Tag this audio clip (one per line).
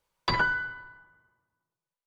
game
menu
pause
piano
videogame